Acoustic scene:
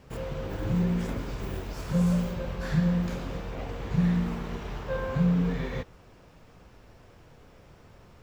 cafe